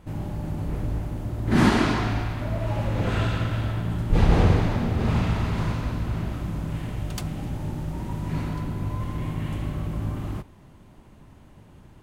110801-loading of blackcurrant3
01.08.11: the second day of my research on truck drivers culture. Denmark, Oure, behind of the fruit-processing plant. Loading ramp - process of loading of 24 tones of blackcurrant. Noise made by forklift (a lot of banging, clicks, typical for forklifts hiss). Sound of birds in the background. Recording made in front of truck cab.